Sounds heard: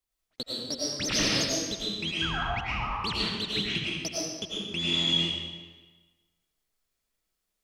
scratching (performance technique), musical instrument, music